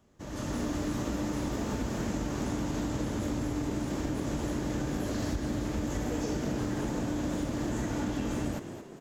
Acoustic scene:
subway station